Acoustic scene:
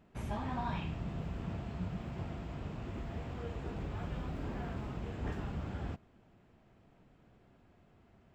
subway